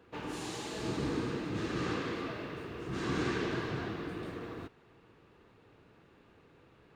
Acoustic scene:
subway station